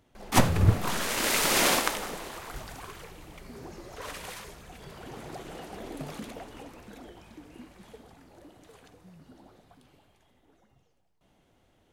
5 meters dive
someone is diving from the 5 meters diving board.
Big splash and water movements.Outdoor pool, birds around.
France, 2012.
Recorded with Schoeps AB ORTF
recorded on Sounddevice 744T
diving, dive, water, pool, diving-board